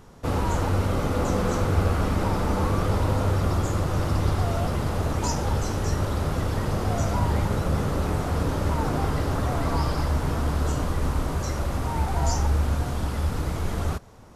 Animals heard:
Rufous-capped Warbler